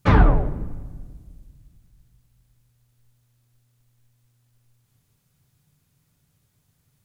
tape slow4
Pieces to create a tape slowdown effect. Recommend combining them with each other and with a record scratch to get the flavor you want. Several varieties exist covering different start and stop pitches, as well as porta time. Porta time is a smooth change in frequency between two notes that sounds like a slide. These all go down in frequency.